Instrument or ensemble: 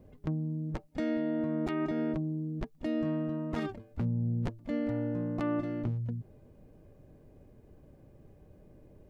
acoustic guitar